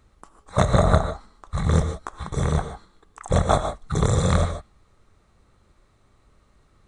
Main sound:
speech